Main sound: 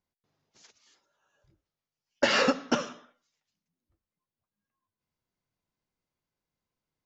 cough